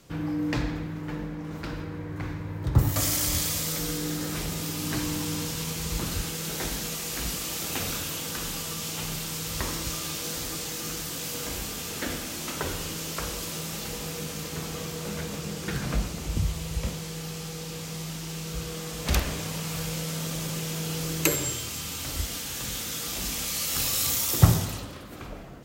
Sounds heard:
footsteps, microwave, running water, wardrobe drawer open close